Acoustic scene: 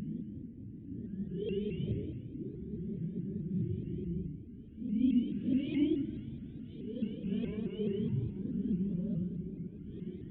cafe